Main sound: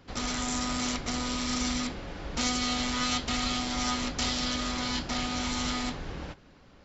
slide rail